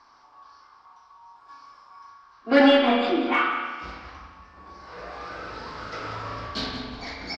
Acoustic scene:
elevator